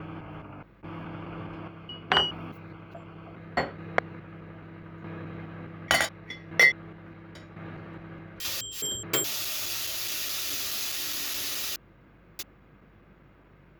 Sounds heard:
cutlery dishes, microwave, running water